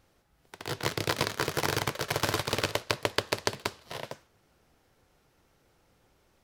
cartoon strech
cartoon style streching/straining sound